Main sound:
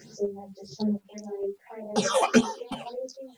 cough